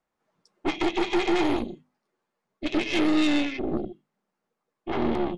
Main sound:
throat clearing